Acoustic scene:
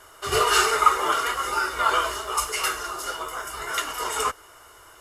crowded indoor